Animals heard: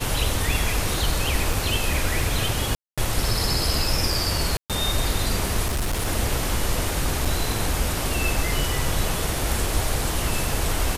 Black-headed Grosbeak, Hermit Thrush, Orange-crowned Warbler